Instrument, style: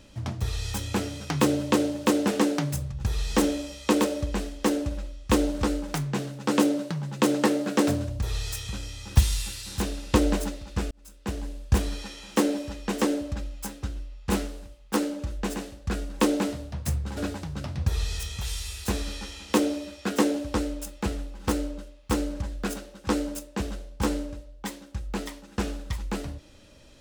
drum kit, neworleans